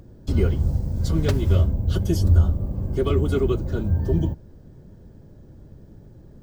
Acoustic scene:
car